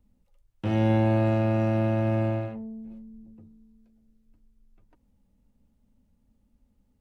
Part of the Good-sounds dataset of monophonic instrumental sounds.
instrument::cello
note::A
octave::2
midi note::33
good-sounds-id::4274
cello, single-note, neumann-U87, A2, good-sounds